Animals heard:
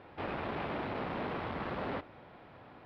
Tufted Titmouse